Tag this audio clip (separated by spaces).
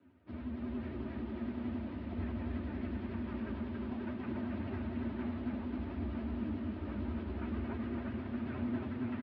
washer household laundry loop quiet dryer